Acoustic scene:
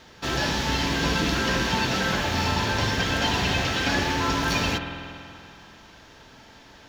park